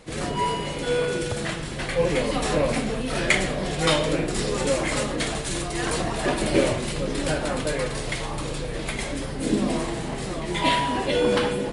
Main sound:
beep or bleep